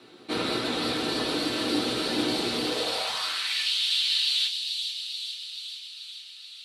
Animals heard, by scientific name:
Neocicada hieroglyphica